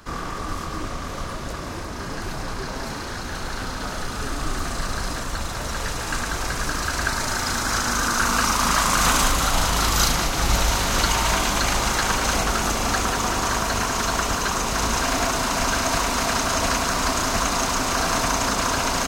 street calm +hissy throaty truck pull up and idle for a while Ouagadougou, Burkina Faso, Africa
Africa, calm, idle, street, truck